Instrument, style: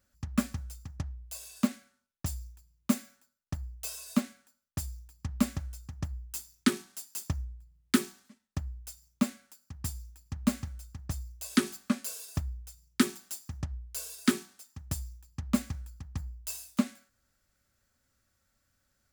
drum kit, funk